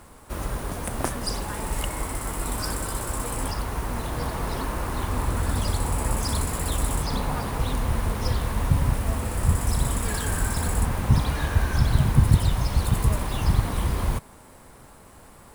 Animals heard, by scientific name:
Chorthippus biguttulus